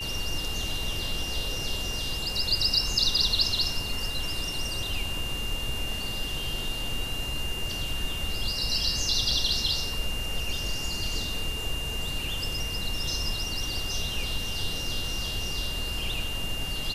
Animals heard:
Chestnut-sided Warbler, Eastern Wood pewee, Golden-crowned Kinglet, Ovenbird, Red-eyed Vireo